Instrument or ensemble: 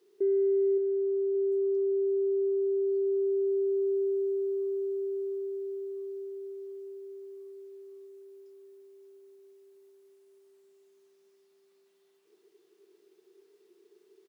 vibraphone